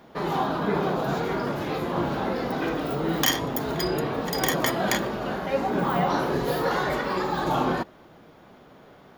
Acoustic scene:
restaurant